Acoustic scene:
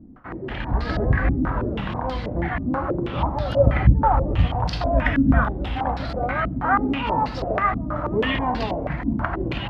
park